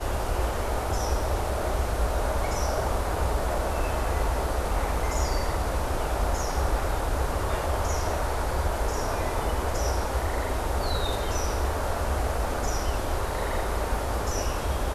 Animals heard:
Eastern Kingbird, Red-winged Blackbird, Wood Thrush